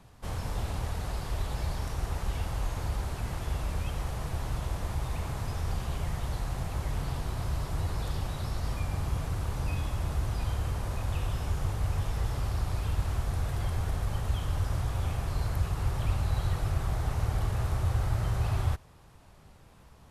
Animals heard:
Gray Catbird